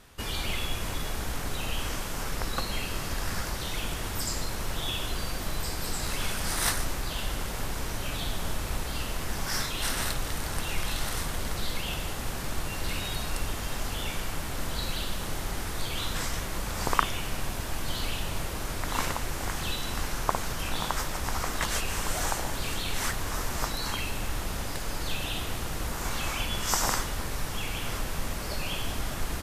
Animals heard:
Hermit Thrush, Red-eyed Vireo